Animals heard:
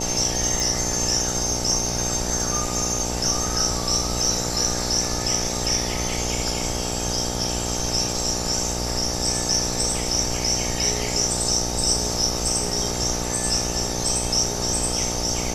Black-throated Antbird, Chestnut-winged Foliage-gleaner, Cinereous Tinamou, Scaled Pigeon, Thrush-like Wren, Undulated Tinamou, White-winged Becard